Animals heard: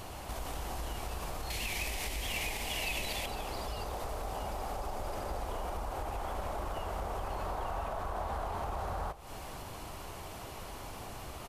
American Robin, Dark-eyed Junco, Townsend's Solitaire, Yellow-rumped Warbler